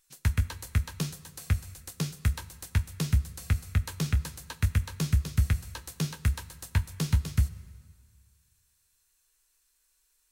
SevenOSeven Dry
A TR 707 drumloop without FX, 80's like, 120 Bpm
Breakdance, Rap, TR, Ableton, Drumloop, Drum-machine, Rythme, Hiphop, Beatbox